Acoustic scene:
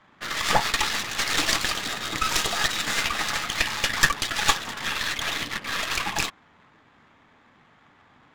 kitchen